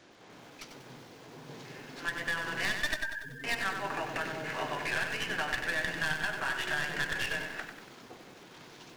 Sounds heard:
train, human voice, rail transport, vehicle